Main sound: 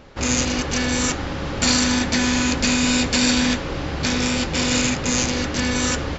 slide rail